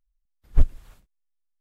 Grabbing a piece of fabric. Recorded with Stellar X2 condenser mic.
clothing, fabric, cloth, shirt, grab